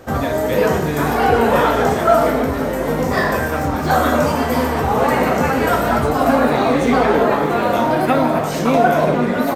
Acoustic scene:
crowded indoor